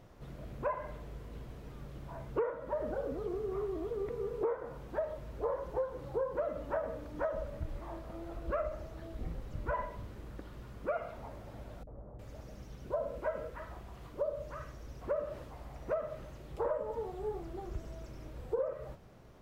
Dogs barking in the countryside.
barks, dogs, dogs-barking